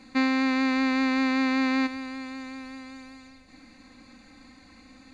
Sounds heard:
keyboard (musical), musical instrument, music